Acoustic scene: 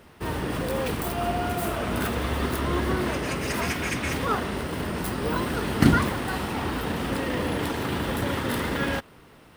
residential area